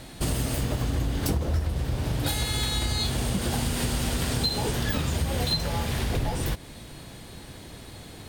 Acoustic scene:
bus